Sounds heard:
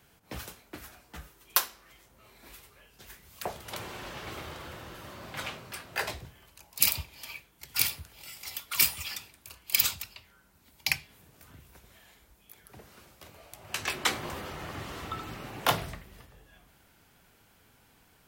footsteps, light switch, phone ringing, wardrobe drawer open close